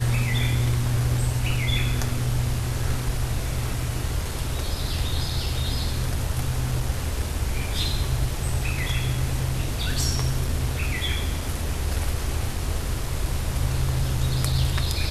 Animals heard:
Common Yellowthroat, Gray Catbird